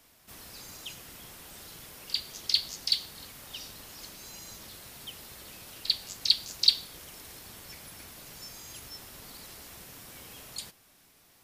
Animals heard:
Gray-backed Camaroptera, Scarlet-chested Sunbird